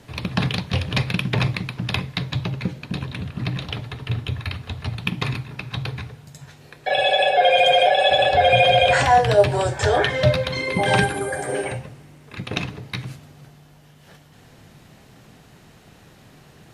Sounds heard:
keyboard typing, phone ringing